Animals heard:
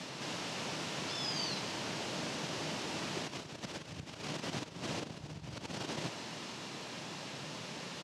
Hawaii Amakihi